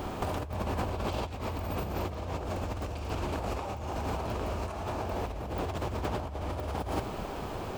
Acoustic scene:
subway station